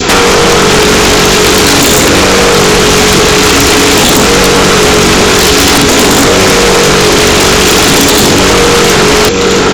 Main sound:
pump